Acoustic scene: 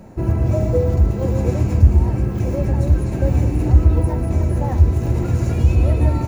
car